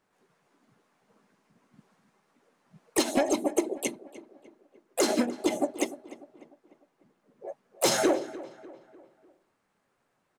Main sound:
cough